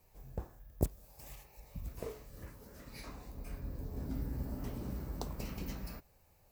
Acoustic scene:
elevator